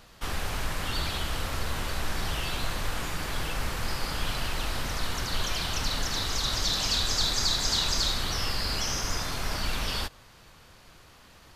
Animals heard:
Black-throated Green Warbler, Louisiana Waterthrush, Ovenbird, Red-eyed Vireo